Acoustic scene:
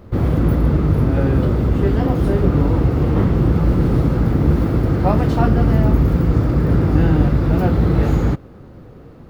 subway